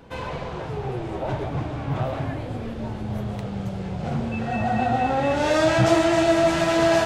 F1 BR 07 InBox Explota 1
Formula1 Brazil 2007 Race.
In-Box and Exploding engine.
Recorded at Grandstand B.Zoom4, lowgain
accelerating, car, engine, explosion, f1, field-recording, gear, h4, racing, revving, vroom, zoom